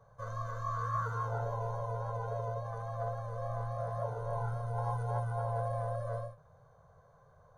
This sample was created in Ableton Live 7 using my own voice put through a series of VST plug-ins. I cannot be precise on the exact plug-ins used and their order or settings (sorry, did not make a note at the time!). For this sample, I ran my voice through two different pitch-shifting VST plug-ins in parallel and then into a phaser and vocoder plug-ins.
alien, effects, vocoder